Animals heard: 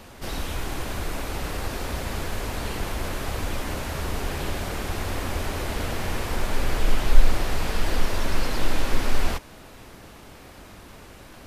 Black-throated Blue Warbler